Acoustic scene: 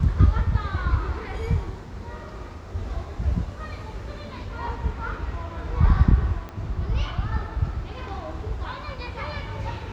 residential area